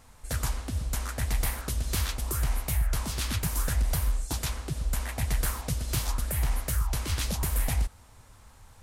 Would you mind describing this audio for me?
Made with Caustic OSX. Just a random drum loop. Can be used for dubstep.